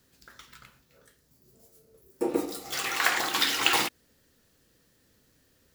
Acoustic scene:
restroom